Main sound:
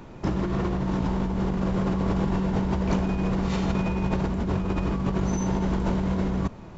pump